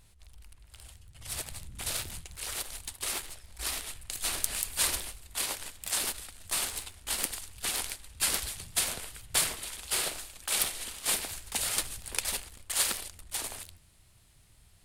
footsteps - leaves 01
Walking through leaves with the microphone held to my feet.
autumn, crunch, crunching, dry-leaves, feet, footsteps, leaves, outdoors, outside, steps, walk, walking